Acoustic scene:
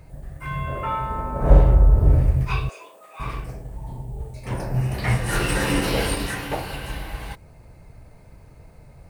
elevator